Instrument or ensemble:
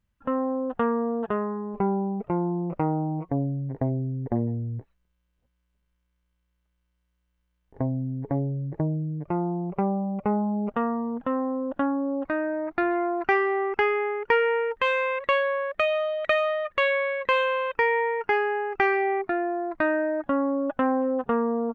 electric guitar